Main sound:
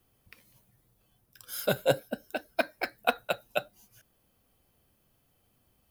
laughter